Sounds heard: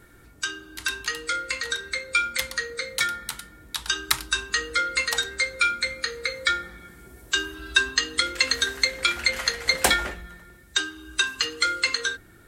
keyboard typing, phone ringing, window open close